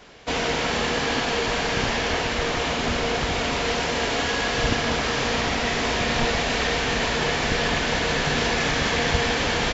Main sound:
fan